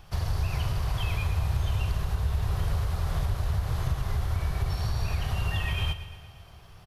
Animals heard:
American Robin, Wood Thrush